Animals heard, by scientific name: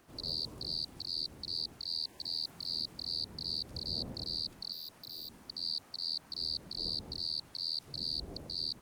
Eumodicogryllus bordigalensis